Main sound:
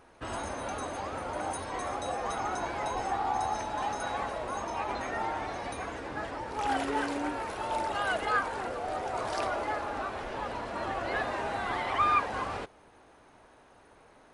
singing